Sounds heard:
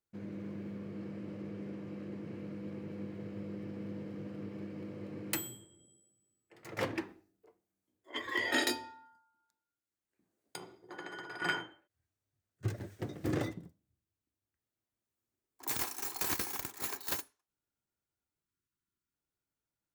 cutlery dishes, microwave, wardrobe drawer open close